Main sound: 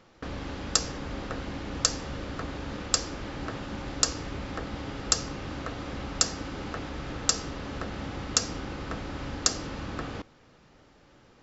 valve